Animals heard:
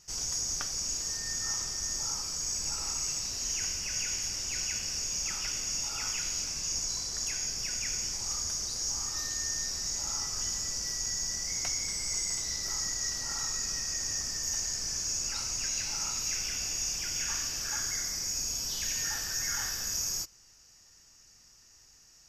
Buff-breasted Wren, Pygmy Antwren, Rufous-fronted Antthrush